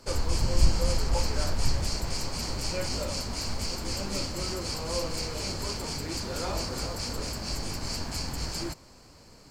Crickets+chatter Split
Crickets, a couple of men chattering in croatian in the background. Recorded from a balcony at around 11 pm in june, 2018 - in Split, Croatia
nature, night, summer, crickets, insects